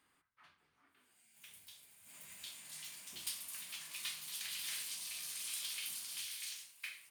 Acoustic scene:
restroom